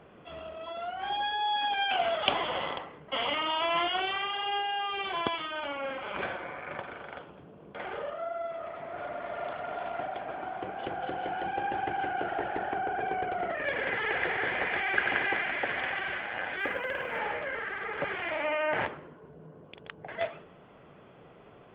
door squeak 04 02 11 20
Long door squeak, door opening and shutting
door, opening, squeak